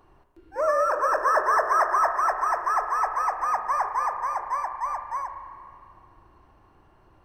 laughing blackbird
Short parts cut out of a blackbird song, played with 15 to 25% of the original speed leading to an amazing effect.